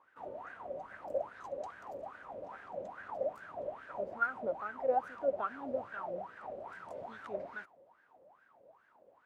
Subway of Prague
One Autumnal Evening in the Prague subway from Hlavni nadrazi (Main Railway Station) to Vltavska station.
2016, ambiance, automat, casa-da-m, city, czech, field-recording, metro, money, people, Prague, subway, tickets, voice